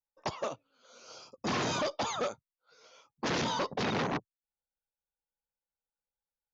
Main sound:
cough